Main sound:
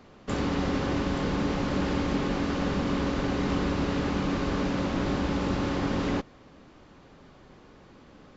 pump